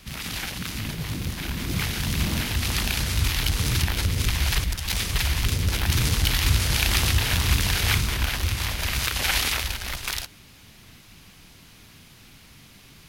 a sound design for fire, flaring up, burning flame, conflagration. some of the sound material was processed with a set of bandpass filters controlled by LFOs and then modulated with filtered white noise and some chaotic noise functions. other sound material from the recordings was processed with several waveshaping abstractions in PD and modulated with filtered feedback.
competition, field-recording, fire, noise, processed